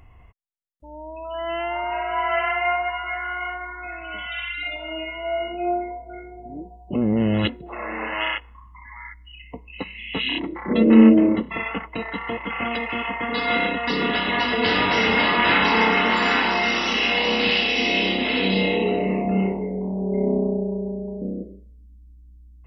mangled guitars 3
Guitar tracked thru multiple fx recorded in logic 8 with a sm 57
guitars, distorted, mangled, processed, strange